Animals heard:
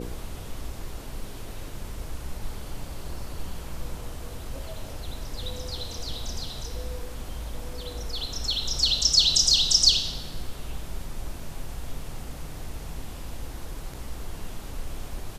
Mourning Dove, Ovenbird, Pine Warbler, Red-eyed Vireo